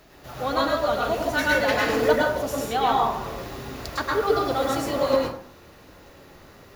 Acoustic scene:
restaurant